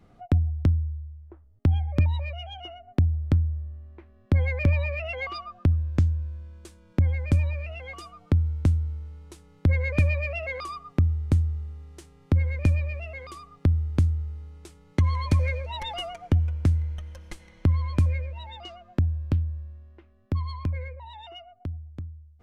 VCV rack [25thJuly2020]
A few seconds of today's tinkering.
VCV rack patch:25thJuly2020
modular, patch, rack, software, synth, synthesizer, vcv